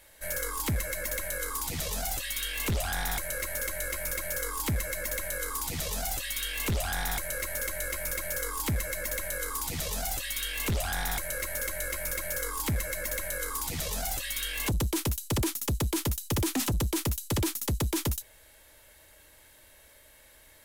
A short EDM Dubstep song that was created using Sony ACID Pro, Because the audio was originally over 1 minute long, I have separated it into two uploads, so if you want the full thing, you're going to have to attach Part Two onto the end of Part One yourself
Epic tunes
Dubstep, EDM, Music, Techno, Fast-pace